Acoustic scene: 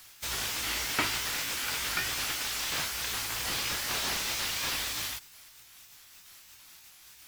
kitchen